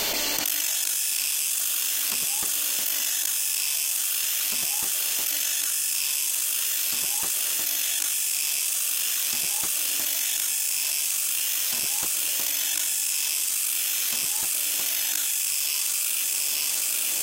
atari printer
very loud atari matrix printer